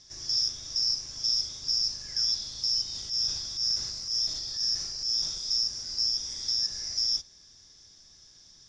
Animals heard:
Black-faced Antthrush, Dusky-throated Antshrike, Gray Antbird, Ringed Antpipit, unidentified bird